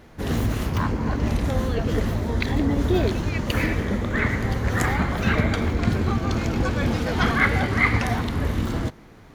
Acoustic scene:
park